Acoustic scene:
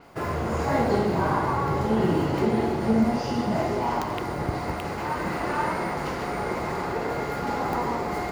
subway station